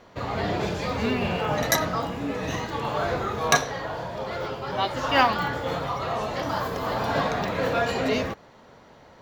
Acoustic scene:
restaurant